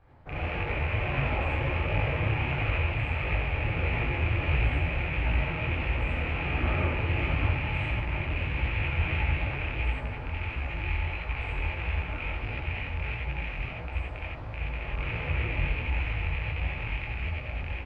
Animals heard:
unidentified bird